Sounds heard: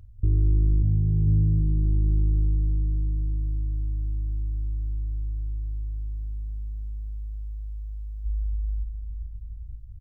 bass guitar, guitar, plucked string instrument, musical instrument, music